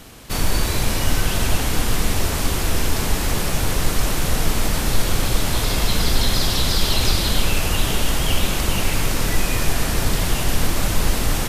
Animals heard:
Black-throated Green Warbler, Ovenbird, Scarlet Tanager, Wood Thrush